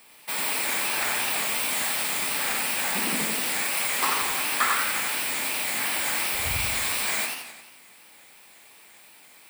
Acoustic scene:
restroom